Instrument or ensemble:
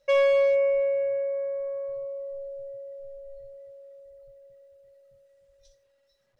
strumstick